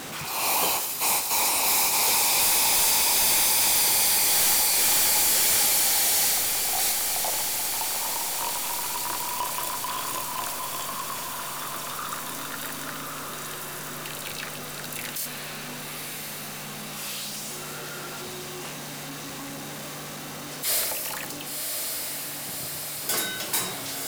water boiling
boil, boiling, heat, hot, metal, pour, pouring, water